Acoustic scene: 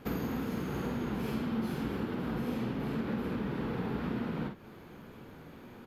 subway